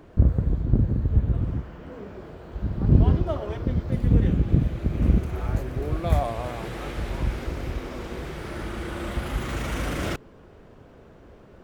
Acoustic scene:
residential area